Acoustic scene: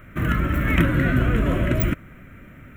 park